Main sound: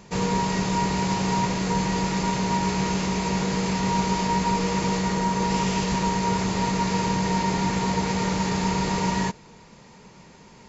pump